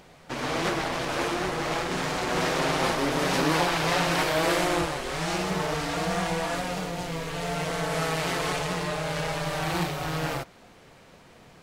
15Y08M20-Drone Landing 01
Quadcopter drone fades in, hovers around. There's intermediate talking about half way through. An edited clip will be cut soon.